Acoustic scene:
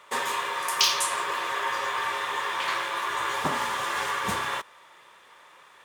restroom